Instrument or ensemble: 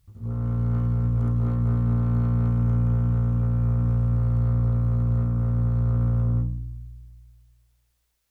contrabass